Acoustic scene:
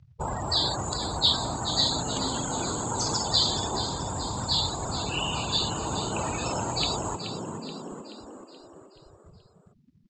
park